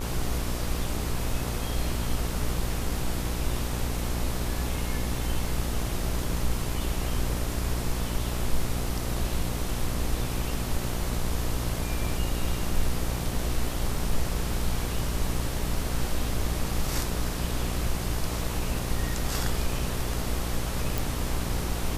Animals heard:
Hermit Thrush